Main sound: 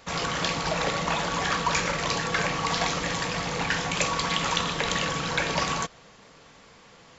pump